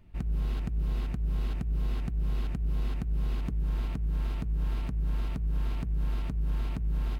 Propellerheads Reason
rv7000
3 or 4 channels, one default kick, others with reverb or other fx.